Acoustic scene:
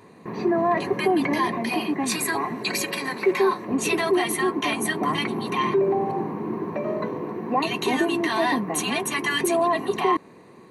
car